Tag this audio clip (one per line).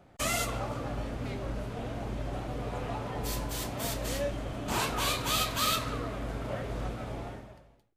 mic-ecm907
noise
brazil
car
wheel-wrench
field-recording
race
interlagos-circuit
sound
md-mzr50
formula1